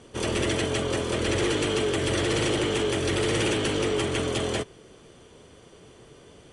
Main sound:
motorcycle